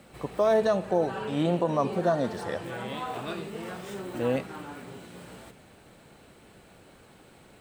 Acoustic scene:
restaurant